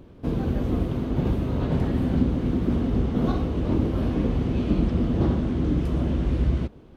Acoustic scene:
subway